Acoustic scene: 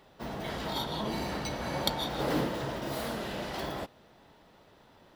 restaurant